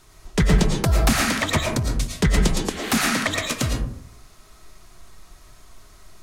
Hiphop/beats made with flstudio12/reaktor/omnisphere2
130bpm, trip